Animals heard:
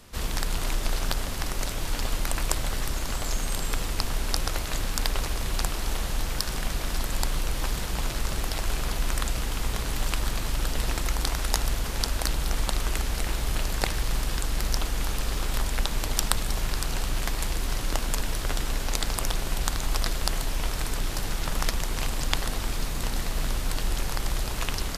Black-and-white Warbler